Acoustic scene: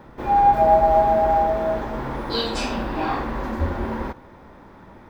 elevator